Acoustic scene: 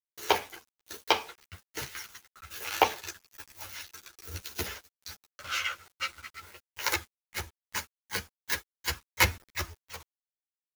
kitchen